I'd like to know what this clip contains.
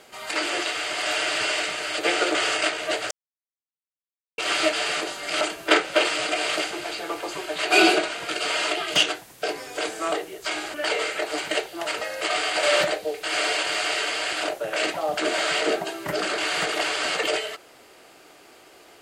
Tunning Radio
This recording contains sounds typical for tunning a radio as a noise voices...